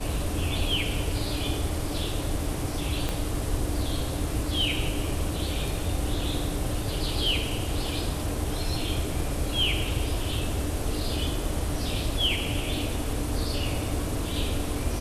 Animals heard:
Red-eyed Vireo, Veery